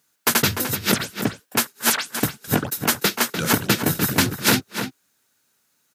92bpm QLD-SKQQL Scratchin Like The Koala - 013
turntablism, record-scratch